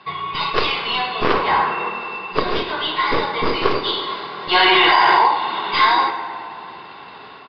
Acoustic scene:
subway